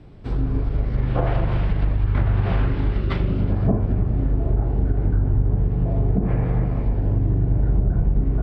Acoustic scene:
elevator